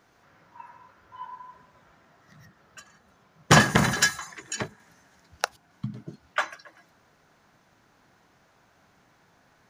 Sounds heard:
window open close